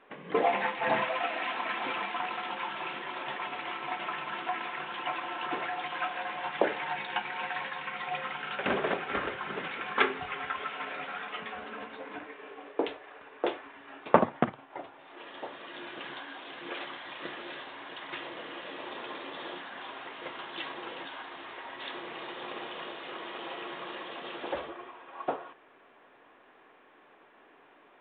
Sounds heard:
footsteps, running water, toilet flushing, window open close